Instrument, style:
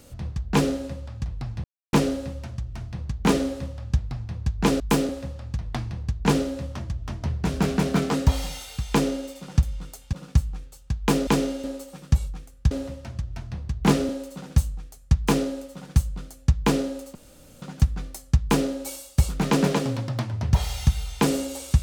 drum kit, rock